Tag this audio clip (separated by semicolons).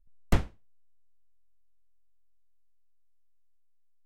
drum; electronic